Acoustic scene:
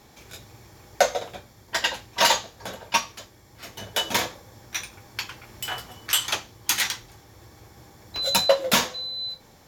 kitchen